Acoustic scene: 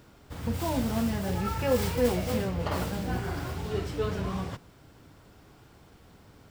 restaurant